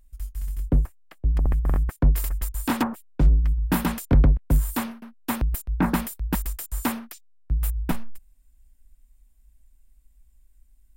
electronic drumloop with a deep kickdrum created with Reaktor 5 and Ozone 3 at 115 Bpm